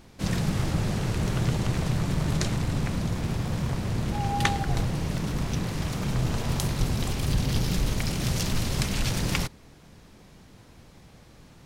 It is intended as background atmospheric sound. I find it stands by itself, so I am uploading it as is, though I added more layers to it as "scary night complete". Loops, cycling from calm night through a windy, brief storm. Really ought to be longer, but...
Formed from:
171984__kyster__massive-hail-and-two-deep-thunderbolts-2012-11-02
191934__klankbeeld__creacking-oak-6bft-short-130418-00
23405__neilg__rainonleaves-june2006
245824__1ratatosk1__nightscapes-asplund-ett-min
253535__kvgarlic__windblownleavesskitteringacrossasphaltoct31st2014
267551__yoyodaman234__thunder2
267550__yoyodaman234__thunder3
267549__yoyodaman234__thunder4
272322__klankbeeld__wind-in-willow-02-contact-mic-150426-0644
62488__sagetyrtle__1103octobernight
83985__inchadney__owls
The two main tracks are 62488__sagetyrtle__1103octobernight (a lovely autumnal evening) and 272322__klankbeeld__wind-in-willow-02-contact-mic-150426-0644 (which I stretched in Audacity for the underlying groaning as well as using as is).